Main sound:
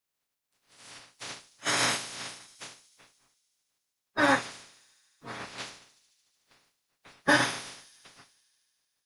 sigh